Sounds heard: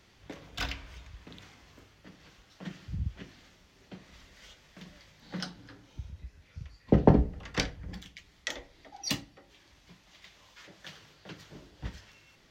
door open close, footsteps